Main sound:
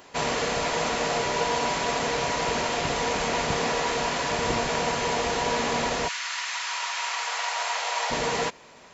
fan